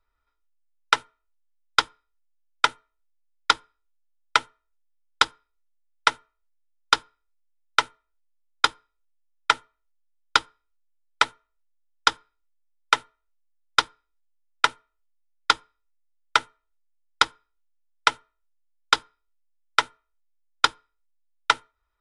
Wittner 70 BPM
Wooden Wittner metronome at 70 BPM, approx 1 minute duration.
70-bpm, tick-tock, wittner-metronome